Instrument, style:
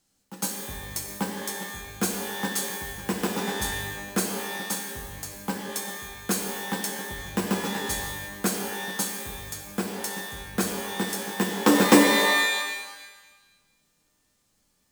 drum kit, funk